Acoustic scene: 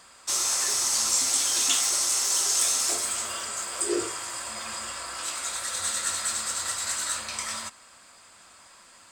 restroom